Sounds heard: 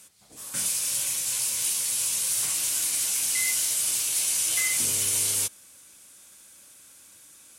microwave, running water